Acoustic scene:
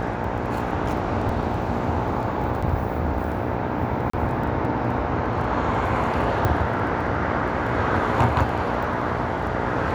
street